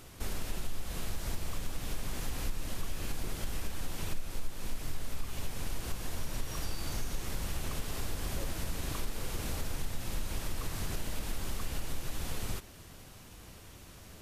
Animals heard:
Black-throated Green Warbler